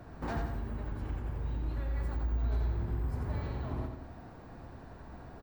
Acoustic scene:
bus